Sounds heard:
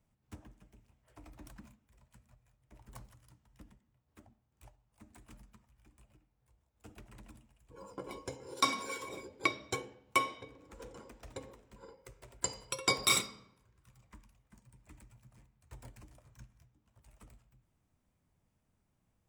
cutlery dishes, keyboard typing